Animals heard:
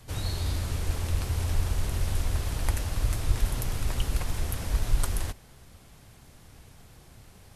Eastern Phoebe